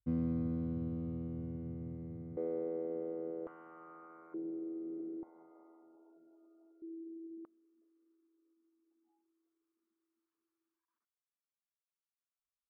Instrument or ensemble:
harpsichord